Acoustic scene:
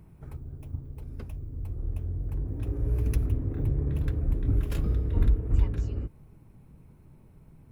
car